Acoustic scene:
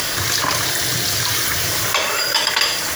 kitchen